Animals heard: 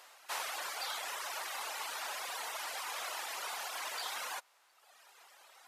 Yellow-bellied Flycatcher